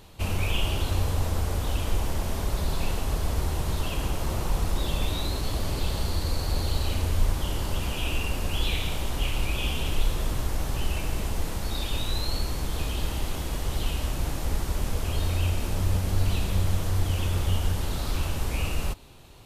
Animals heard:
Eastern Wood pewee, Pine Warbler, Red-eyed Vireo, Scarlet Tanager